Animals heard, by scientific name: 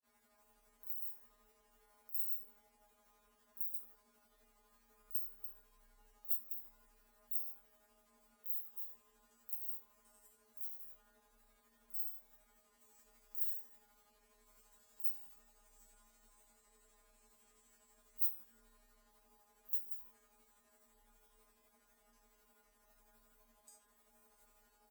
Parasteropleurus martorellii